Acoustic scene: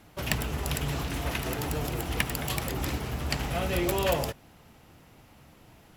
crowded indoor